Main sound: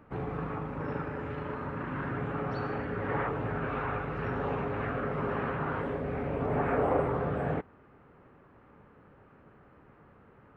airplane